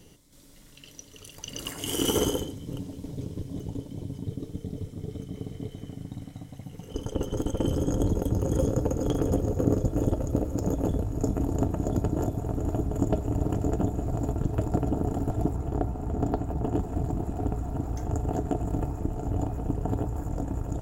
Espresso medium
Espresso, kitchen, morning, Coffee, Stove